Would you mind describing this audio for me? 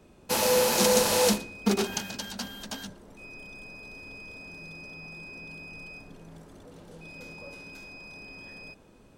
russian atm usage